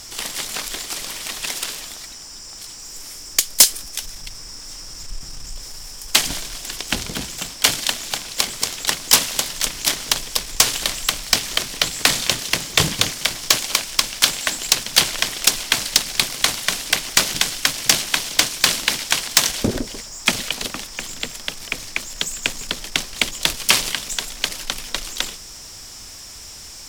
Tree, leaves, shaking, rhythms, hitting, drumming, field, summer day, NOTL, 10
Various sounds from tree branches (2010). Sony M10.
branches, leaves